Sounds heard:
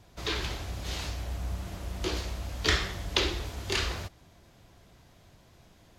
footsteps